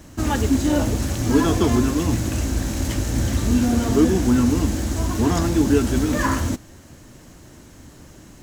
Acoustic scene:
crowded indoor